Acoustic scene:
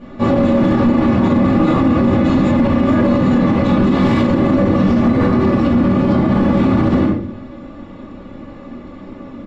subway